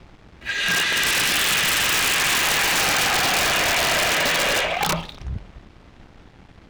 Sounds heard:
sink (filling or washing), domestic sounds and home sounds